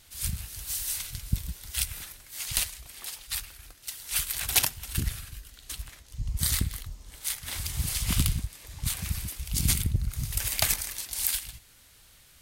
Basically a soundtrack of someone bush-walking. Contains noises such as grass rustling, leaves and foliage being pushed aside and sticks crunching underfoot, etc.. Sorry about the wind in the mic occasionally.